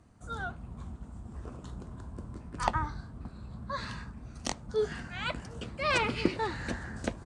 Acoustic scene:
park